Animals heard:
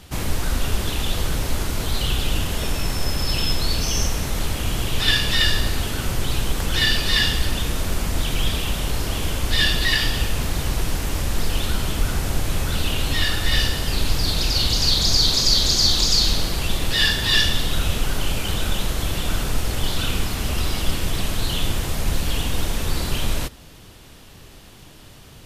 American Crow, Blue Jay, Ovenbird, Red-eyed Vireo